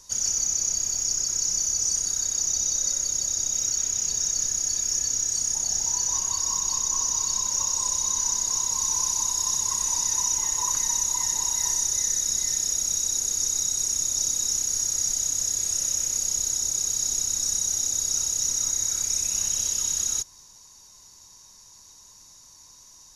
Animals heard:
Goeldi's Antbird, Gray-fronted Dove, Green Ibis, Plain-winged Antshrike, Striped Woodcreeper, Thrush-like Wren, unidentified bird